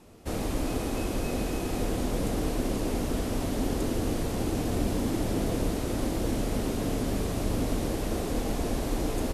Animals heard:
Tufted Titmouse